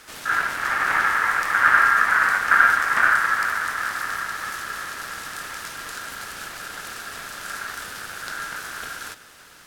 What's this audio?
Sudden thunder during a tropical storm. Recorded in Kuala Lumpur, Malaysia, with a Zoom H6.